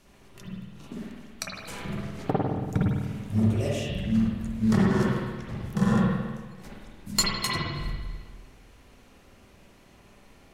Breakfast soundscape
A recording of a breakfast setup. It is quite overdone, so that there should be way more than enough of all the sounds i tried to capture. I am sorry for the format.